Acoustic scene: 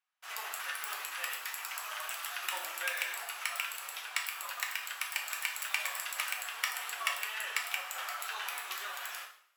crowded indoor